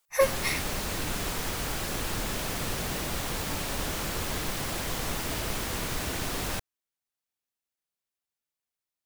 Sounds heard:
gasp, breathing, respiratory sounds